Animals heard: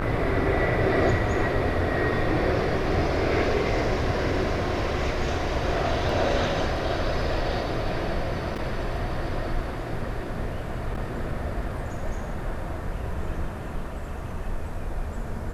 Black-capped Chickadee